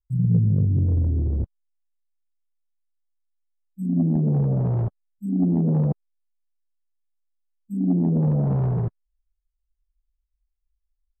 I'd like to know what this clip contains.
Synthesized sound of a bomb fall.